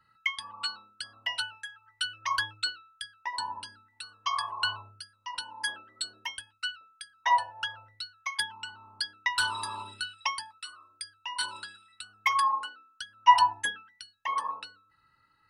kaivo bleepseek high
high-pitched blippy synth sequence pitched melodic
sequence, loop, seq, blippy, synthline